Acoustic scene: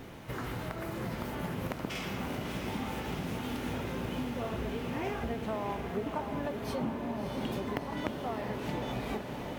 cafe